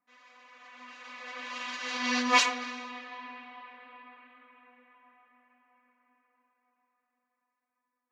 The One Who Knocks Swell
Ominous Snyth swell from my breaking bad inspired track.
[Key: ]
Smoth, Synth-Swell, Film, Synth, Dark, FX, Swell, Public, Evil, Cinematic, Drone, Synth-FX, Synthesizer, Woosh, Sweep, Atmosphere, Breaking-Bad